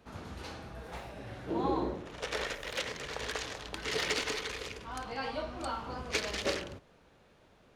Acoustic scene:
cafe